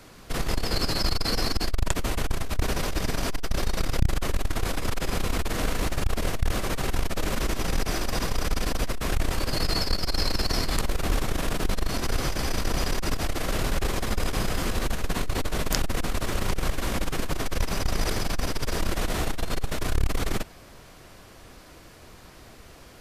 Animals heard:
Black-throated Green Warbler, Dark-eyed Junco, Hermit Thrush, Yellow-rumped Warbler